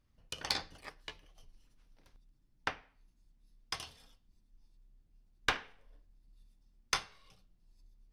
Hitting two wooden spoons (Ok actually a spoon and a spatula) together.
wood, clack, kitchen, clacking, spoon, wooden, spoons, hit